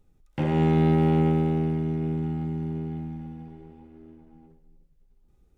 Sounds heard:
bowed string instrument, musical instrument, music